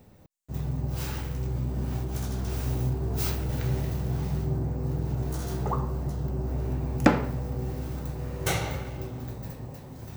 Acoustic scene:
elevator